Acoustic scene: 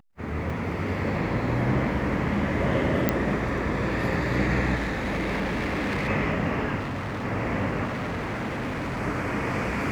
street